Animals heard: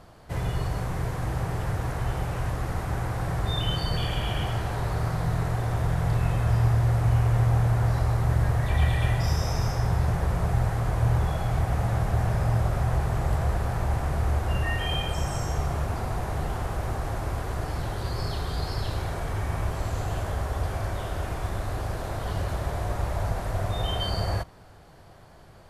Common Yellowthroat, Wood Thrush